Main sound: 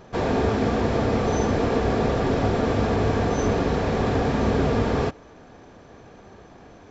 fan